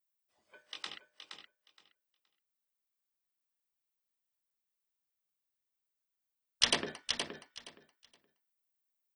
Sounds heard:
slam, door, domestic sounds and home sounds